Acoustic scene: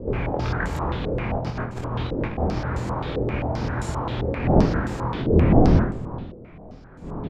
subway station